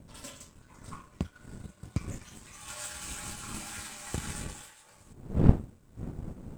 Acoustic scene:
restroom